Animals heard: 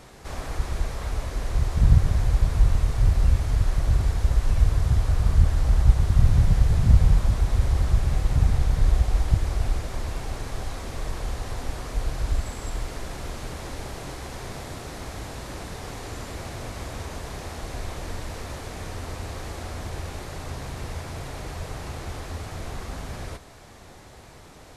unidentified bird